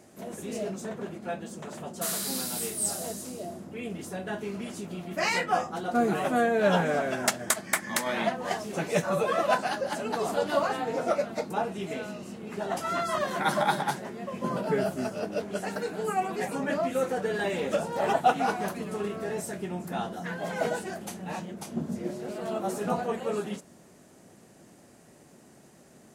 20160814 bus.guide.02
A guide talks in Italian during a vertiginous 'navetta' (shuttle bus) ride taking tourists from Serru Lake to Colle del Nivolet, in the Alps (Gran Paradiso National Park, Piedmont Region, Italy). PCM-M10 recorder with internal mics
road, Italian, bus, mountains, voice, field-recording, male, tour